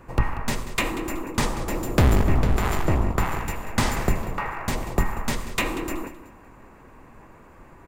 100 comin up 2
A really slow, fatass breakbeat at 100bpm.
beat, gabber, trip-hop, loop